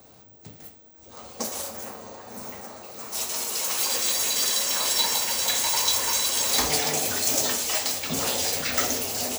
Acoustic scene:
kitchen